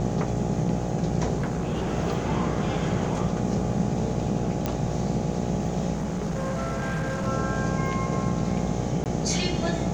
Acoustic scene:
subway